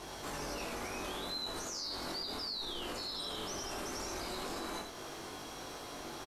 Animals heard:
Rufous-collared Sparrow